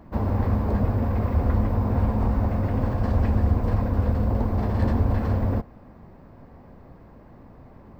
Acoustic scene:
bus